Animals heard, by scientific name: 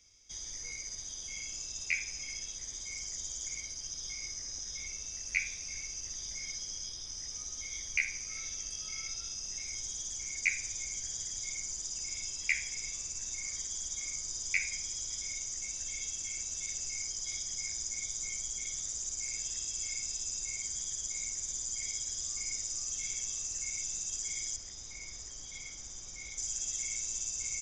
Pithecopus azureus